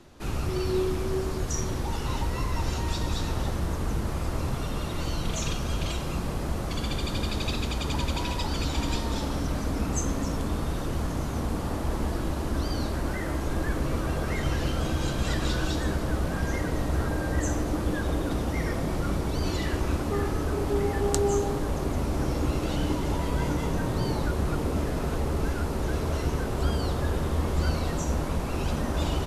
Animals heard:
Crimson-fronted Parakeet, Great Kiskadee, Hoffmann's Woodpecker, Rufous-naped Wren